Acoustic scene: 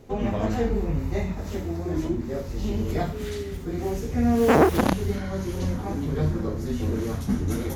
crowded indoor